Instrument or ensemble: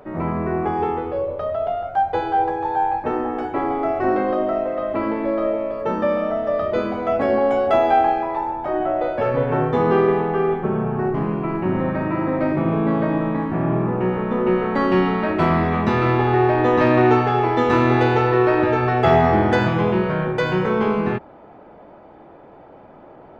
solo piano